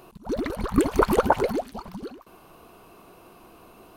Acid bubbling up.
Acid, Bubble